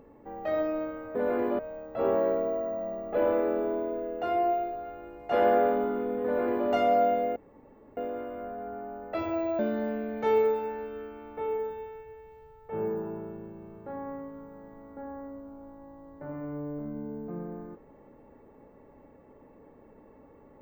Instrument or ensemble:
solo piano